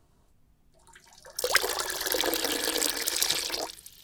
Dropping Water v2
Just someone dropping water into water
Drop, Drops, water, Splash